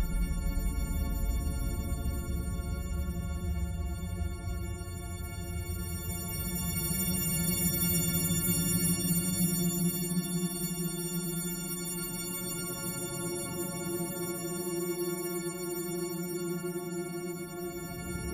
Arturia Minibrute + Korg M3 + Drums
Key of Fm
98BPM